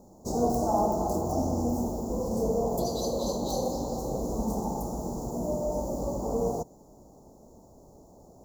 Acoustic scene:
subway station